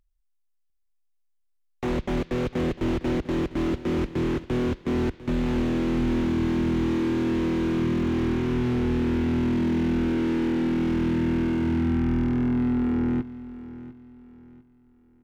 The sound of a live guitar, two pickups with one pickup turned off. Rapidly switching between the one that is off and the one that is on. You know you have heard this technique used before on all the 70's rock albums.